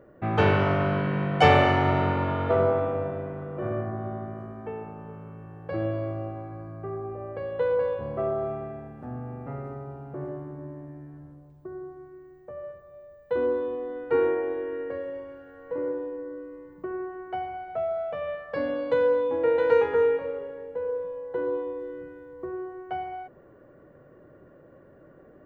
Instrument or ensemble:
solo piano